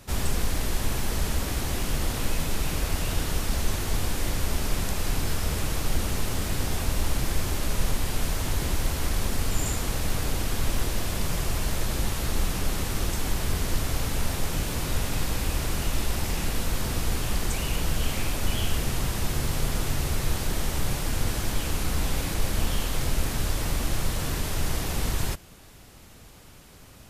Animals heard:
Black-throated Green Warbler, Brown Creeper, Scarlet Tanager